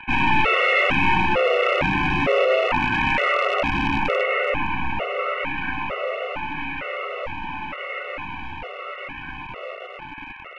Reverse played Guitar Fx Sound used for a Arrangment. Created with Vita Sampler Power Guitar from Samplitude Music Studio ... Light Delay to get some Length for Ambient.